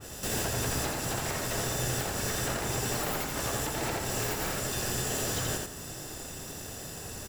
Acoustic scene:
kitchen